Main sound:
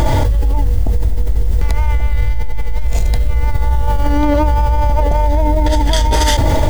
mosquito